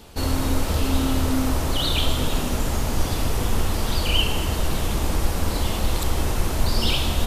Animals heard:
Eastern Wood pewee, Red-eyed Vireo